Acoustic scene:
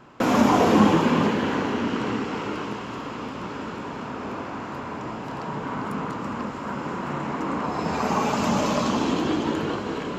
street